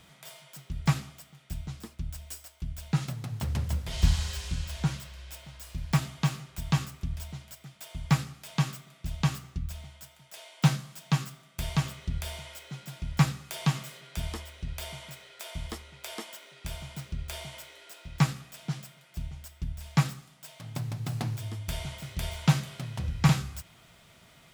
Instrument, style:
drum kit, funk